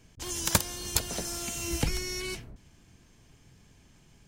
cdrwcocas processed
sound of a cd coming inside a mac laptop, slightly processed for sound optimization...
cd, mechanical, technology